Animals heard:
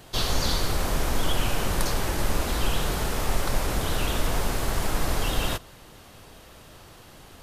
Ovenbird, Red-eyed Vireo